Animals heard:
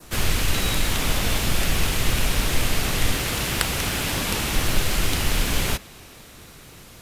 Black-capped Chickadee